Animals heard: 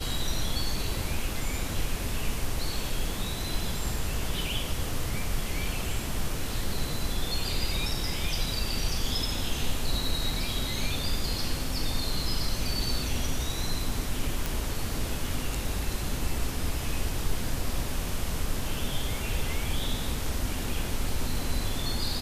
Eastern Wood pewee, Red-eyed Vireo, Tufted Titmouse, Winter Wren